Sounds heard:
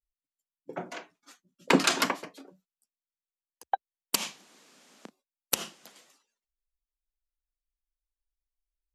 door open close, light switch